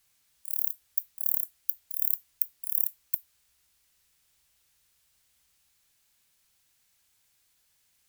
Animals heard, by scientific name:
Barbitistes ocskayi